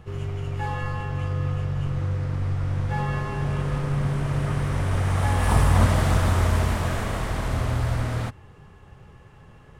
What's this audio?
ingelfingen 9oclock churchbells
9:00 o´clock churchbells in a small village in southern germany. Unfortunately a car drives by at the beginning and fades into the first bell, but that´s street recording...
atmosphere, churchbells, field, recording, street